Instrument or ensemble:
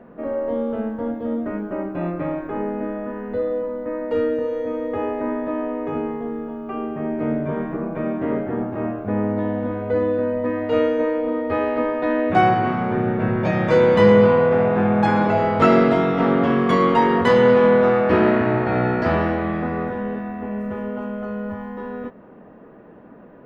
solo piano